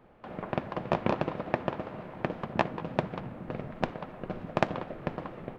New year fireworks